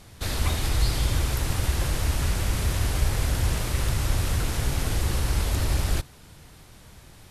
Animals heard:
Common Yellowthroat